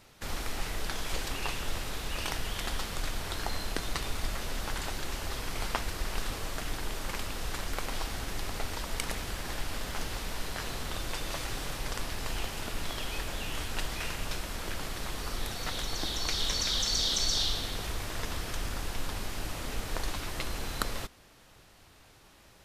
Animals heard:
Black-capped Chickadee, Ovenbird, Scarlet Tanager